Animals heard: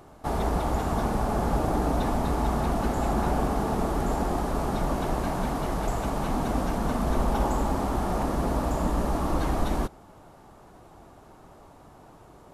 Northern Cardinal, Red-bellied Woodpecker